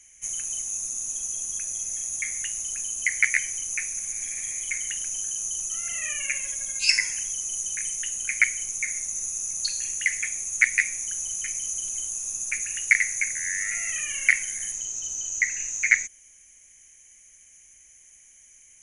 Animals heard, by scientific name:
Dendropsophus minutus, Dendropsophus nanus, Leptodactylus podicipinus, Physalaemus albonotatus, Pithecopus azureus